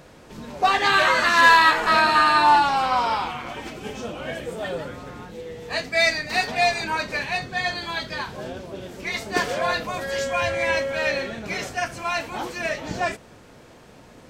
The weekly market in Leipzig at the Sportforum. You can buy a lot of very cheap fruits and vegetables. A nice mixture of different cultures and people. You can hear mostly german and arabic speaking people, screaming, singing, talking ...
The loudest barker sell the most? Hm.